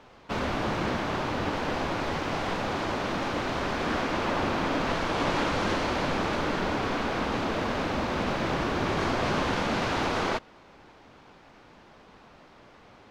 on the cliff top
The waves of the northsea recorded from a cliff top in Cove / Scotland on a pretty windy day. No seagulls. Sony PCM D-50 recorder.
cliff, field-recording, scotland, sea, waves